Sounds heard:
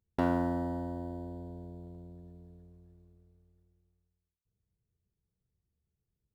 acoustic guitar, guitar, plucked string instrument, musical instrument, music